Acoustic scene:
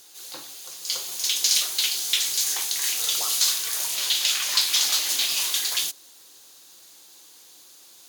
restroom